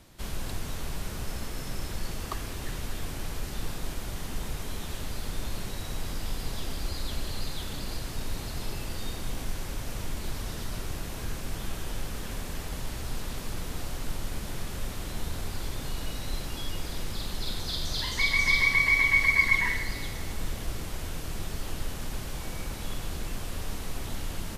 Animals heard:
Common Yellowthroat, Hermit Thrush, Ovenbird, Pileated Woodpecker, Red-eyed Vireo, Winter Wren